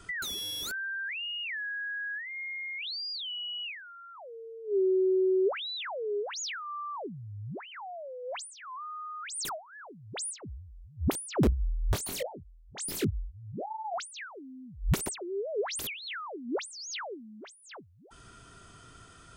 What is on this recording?
sweep03 careful
Sweeps created in SuperCollider, controlled the movement of the mouse.
electronic, sound, supercollider, sweep